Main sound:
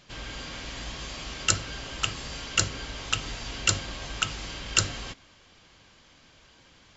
valve